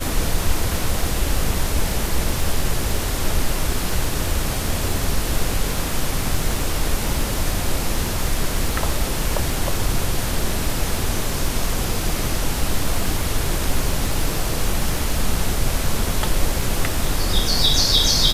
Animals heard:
Ovenbird